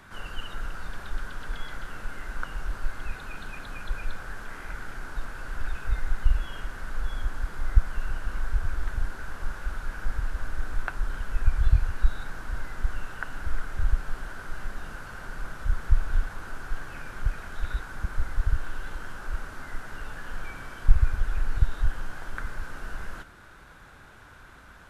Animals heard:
Apapane, Iiwi